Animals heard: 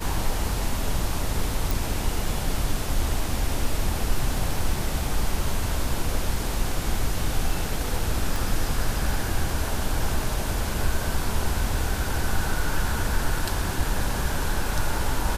Hermit Thrush, Yellow-rumped Warbler